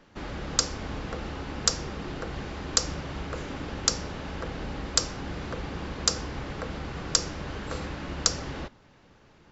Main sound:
valve